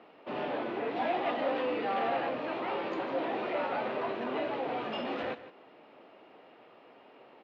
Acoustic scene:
restaurant